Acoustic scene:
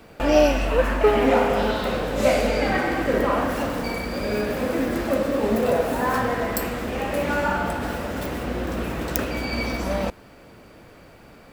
subway station